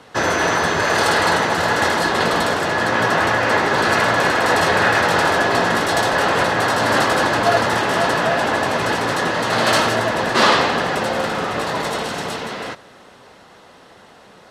Recorded on Marantz PMD661 with Rode NTG-2.
The sound of an industrial lift on a building site. The door clangs shut and then the lift moves away downwards.
industrial, metal, lift, construction, clang, door, field-recording, building, machine, chains, mechanical